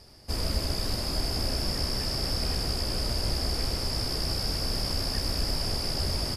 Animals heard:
American Robin